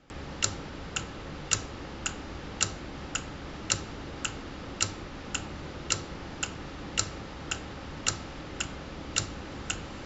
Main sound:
valve